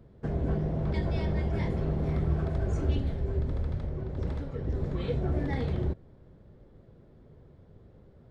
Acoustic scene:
bus